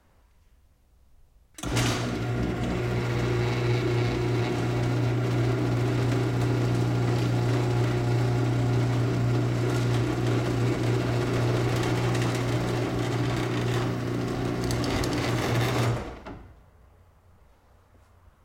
Opening my automatic garage door from the inside of garage, minus the sound of clicking the "open" button on remote.